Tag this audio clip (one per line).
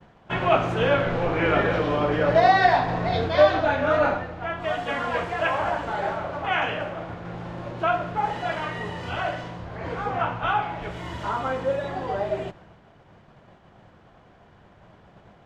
brazil
free
people
field-recording
brasil
cachoeira
market